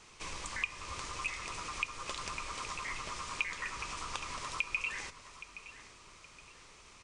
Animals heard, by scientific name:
Boana bischoffi, Rhinella icterica, Sphaenorhynchus surdus